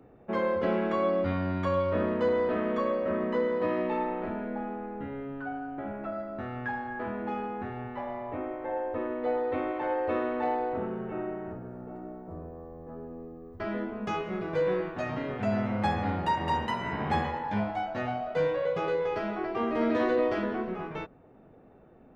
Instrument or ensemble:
solo piano